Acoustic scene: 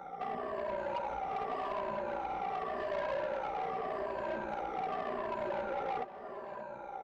subway station